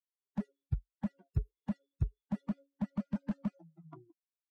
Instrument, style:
drum kit, rock